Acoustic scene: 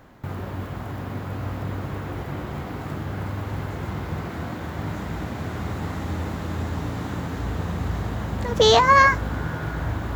residential area